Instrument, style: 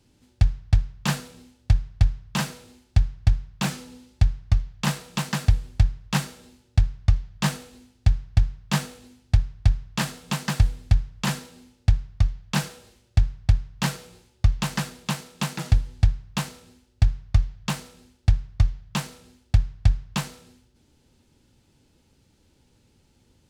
drum kit, rock